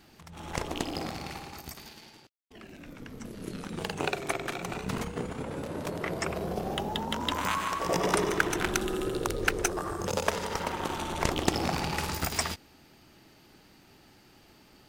what if you could plant a pair of bionic ears on a chain of dust particles in the air and amplify that? this is a sound collage attempt to simulate the hearing-view of dust particles while they're being lifted and blown by the wind. done mainly with various spectral transformations of pinknoise, feedback and contact-mic recordings. sound sources were processed with granular time-stretching, spectral filtering, spectra-multiplication, reverb and pitch shifting.
processed, field-recording, competition, wind, feedback, granular